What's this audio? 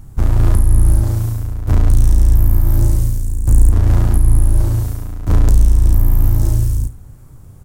Bass sci-fi sound, spaceship.
abstract, Bass, electric, future, fx, sci-fi, sfx, sound, sounddesign, soundeffect, spaceship